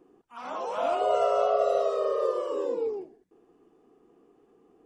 In Act I of Leading Ladies, the Moose Lodge members call out "Awhoo". I recorded the cast making the call, which was then used during the performance. Recorded with a Zoom H2.
Moose, Leading, life-recording, Ladies, Lodge, moose-call, awhoo